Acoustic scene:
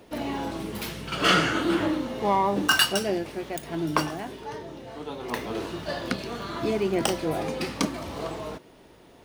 restaurant